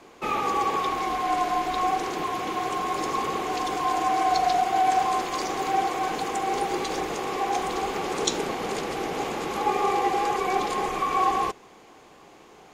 Scary Rain
A calm rain, with scary winds.
calm, rain, scary, shower, winds